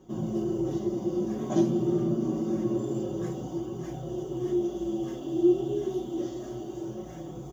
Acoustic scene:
bus